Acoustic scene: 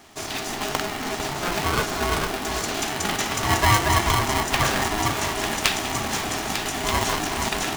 crowded indoor